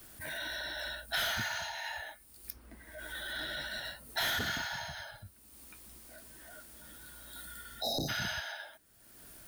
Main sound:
sigh